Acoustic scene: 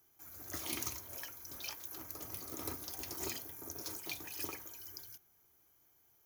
kitchen